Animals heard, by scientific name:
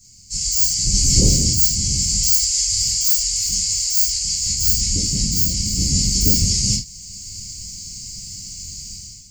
Ephippiger diurnus